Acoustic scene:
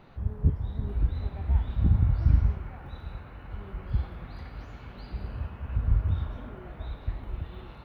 residential area